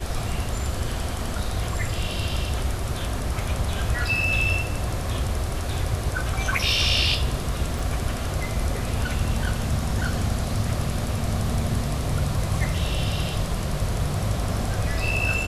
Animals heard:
Red-winged Blackbird